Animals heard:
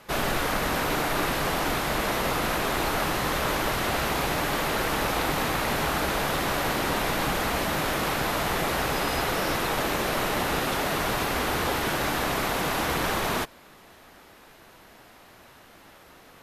White-crowned Sparrow